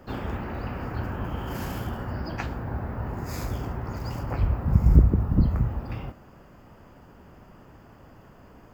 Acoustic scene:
street